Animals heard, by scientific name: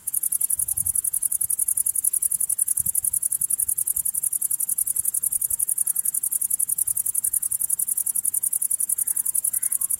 Tettigonia viridissima